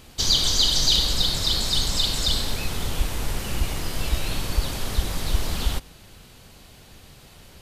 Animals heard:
Blackburnian Warbler, Eastern Wood pewee, Ovenbird, Red-eyed Vireo, Ruffed Grouse